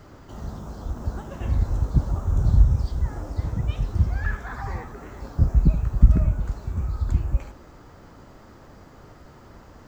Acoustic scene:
park